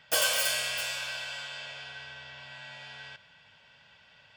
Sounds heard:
hi-hat, cymbal, percussion, musical instrument, music